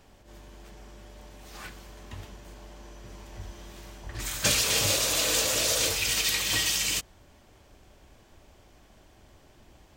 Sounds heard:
running water